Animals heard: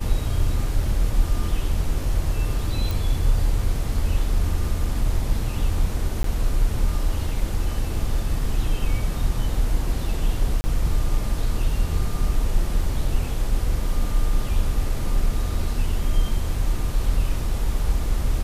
Hermit Thrush, Red-eyed Vireo